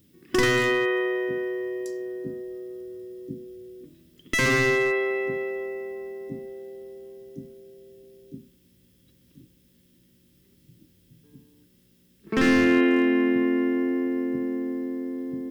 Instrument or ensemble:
electric guitar